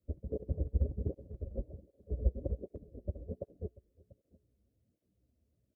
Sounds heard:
computer keyboard, typing, domestic sounds and home sounds